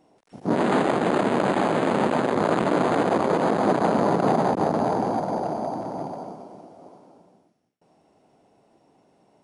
Explode II
An explosion sound effect I made some time ago my blowing into a microphone and slowing it down.
explosion, version-ii, big, huge, explode, bang, boom